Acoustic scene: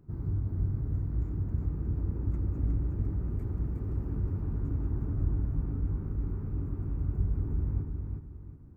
car